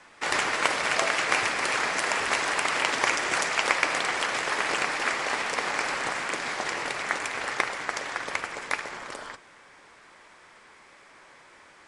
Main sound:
clapping